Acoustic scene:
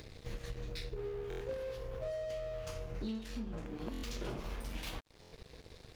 elevator